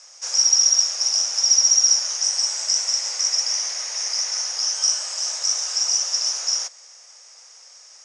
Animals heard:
Great Antshrike, Plumbeous Antbird, unidentified bird